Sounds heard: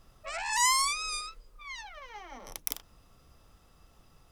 squeak